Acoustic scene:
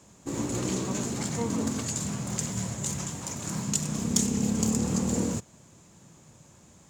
residential area